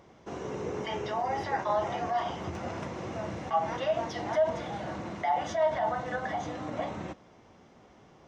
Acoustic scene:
subway